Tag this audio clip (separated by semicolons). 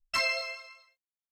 item; coin; menu; pickup; videogame